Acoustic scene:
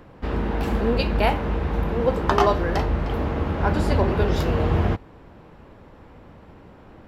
restaurant